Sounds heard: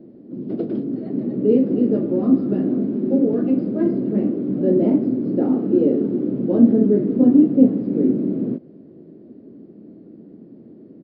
subway and metro and underground, rail transport, vehicle